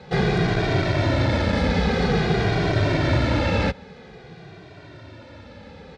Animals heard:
Hermit Thrush